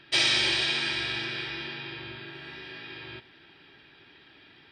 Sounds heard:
crash cymbal, cymbal, percussion, musical instrument, music